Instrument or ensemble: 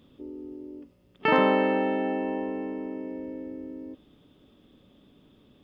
electric guitar